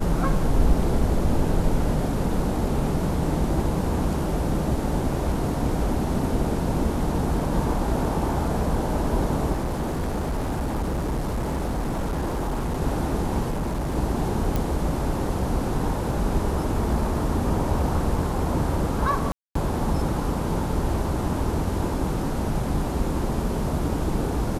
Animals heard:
Canada Goose